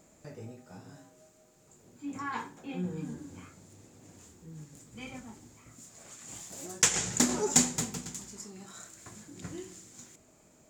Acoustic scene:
elevator